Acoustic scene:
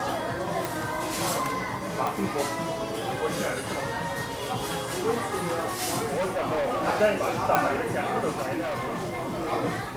restaurant